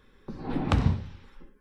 Wooden chair 3
Moving a wooden chair on a wooden floor.
{"fr":"Chaise en bois 3","desc":"Déplacement d'une chaise en bois sur du parquet.","tags":"chaise bois meuble bouger déplacer"}
furniture, moving, table, wooden